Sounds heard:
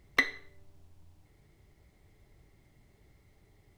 bowed string instrument, musical instrument, music